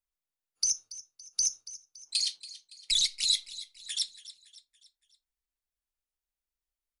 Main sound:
bird chirp